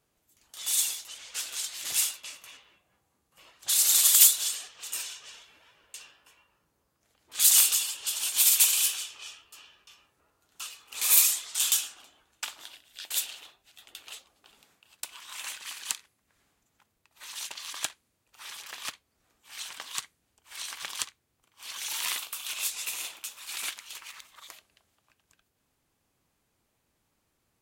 Recoreded with Zoom H6 XY Mic. Edited in Pro Tools.
Playing around with a ruler, shaking pulling it in and out.
sharp, metallic, noise, strange, ruler